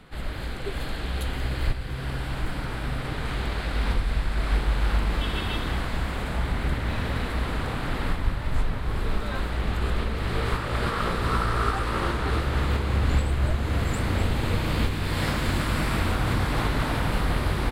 Goodge St - Tottenham court road ambience:Horrible man in spearmint rhino
Goodge St - Tottenham court road ambience: Horrible man in spearmint rhino
background-sound, ambient, london, atmosphere, general-noise, ambience, ambiance, soundscape, city, field-recording